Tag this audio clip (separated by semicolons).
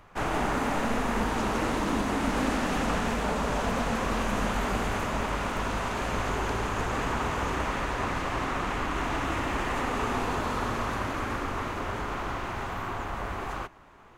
Car; City; traffic2; Bus